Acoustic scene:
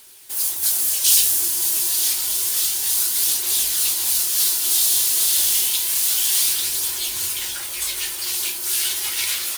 restroom